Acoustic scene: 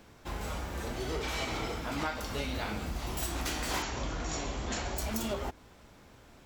restaurant